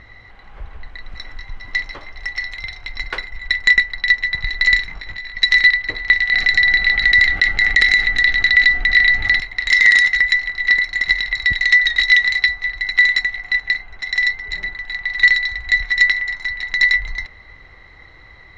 Ice cubes in a cocktail glass or pitcher
Ice cubes clinking and stirring in a glass or pitcher of juice, cocktail, beer or water; carried to a garden party or in a bar.